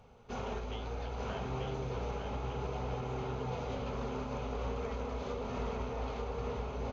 Field recordings extracted from videos I took while travelling on a vaporetto (small public transport canal boat) along the Grand Canal. You can hear the water, the engine revving as the boat criss-crosses the canal from one stop to the next and the(mostly English)chatter of other passengers on the boat. On "Venice2" horns are blown by other vessels and someone says at the end "I'm getting off the boat". I have joined 2 tracks on this one and there is a small gap, but with the right equipment that can be edited out. All in all very evocative of the busy atmosphere in Venice, even in March (2012).
Grand-Canal, Venice-Italy, ambience, boat-engine, busy-river, chatter, engine-noise, river-traffic, tourists, vaporetto